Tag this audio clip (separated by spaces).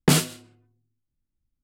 velocity drum multisample 1-shot